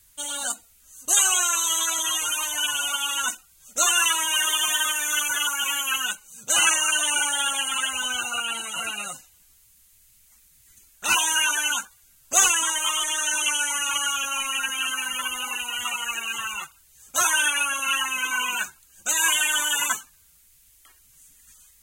scream man
scream, human, ah, raw